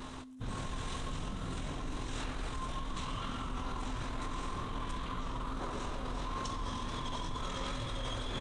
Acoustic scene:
subway station